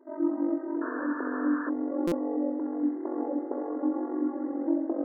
Light Pad 2
2/15 in the light pads collection. This pad features a deep, resonant frequency behind a slow trance-esque melody and a recording of birds.
bass, heavenly, light-pad, nature, pad, resonant